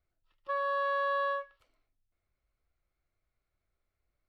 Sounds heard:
wind instrument and woodwind instrument, musical instrument, music